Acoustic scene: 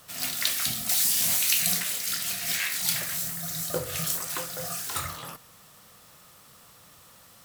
restroom